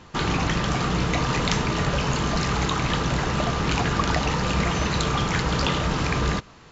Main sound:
pump